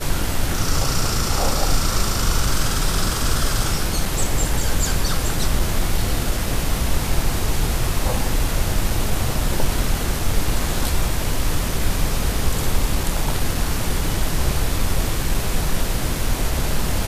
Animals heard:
Red Squirrel